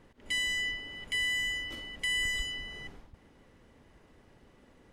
Train Door Beep, A
Raw audio of the beeping that occurs on British Southwest commuter trains to let passengers know they can open the doors. This recording is of the interior beep from the within the train.
An example of how you might credit is by putting this in the description/credits:
The sound was recorded using a "H1 Zoom V2 recorder" on 26th May 2016.